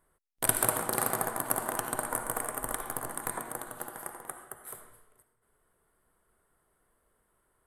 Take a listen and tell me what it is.
ping pong 2
Many ping pong balls quicking on a table with reverber recorded witn a TASCAM DR-40
balls, pong